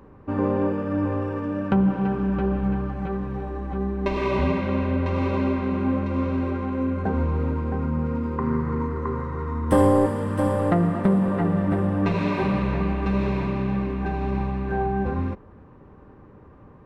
Cinematic guitar loop and fx 002
Cinematic guitar loop and fx.
Synths:Ableton live,Silenth1,Synth1
electronic, music, chord, synth, loop, electric, acoustic, ambience, pads, fx, Cinematic, original